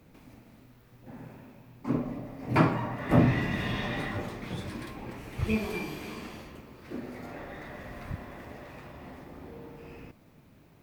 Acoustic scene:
elevator